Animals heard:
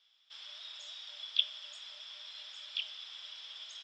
Yellow Bishop